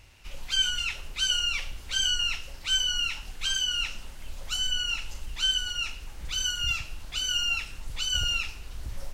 lost maples baby eagle
bird, birds, crying, eagle, field-recording, forest, hiking, hill-country, nature, outdoors, squawking, texas, wildlife